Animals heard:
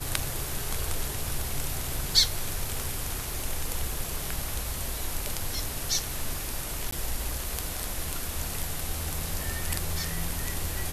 Erckel's Francolin, Hawaii Amakihi